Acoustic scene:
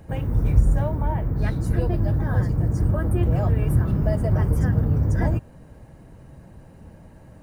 car